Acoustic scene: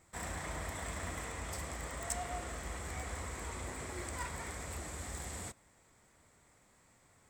street